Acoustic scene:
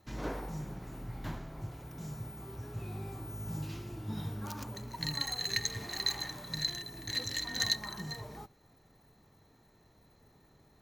cafe